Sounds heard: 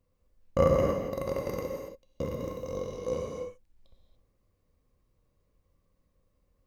burping and eructation